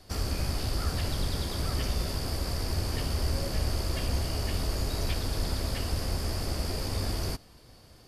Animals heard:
American Crow, Common Grackle, Song Sparrow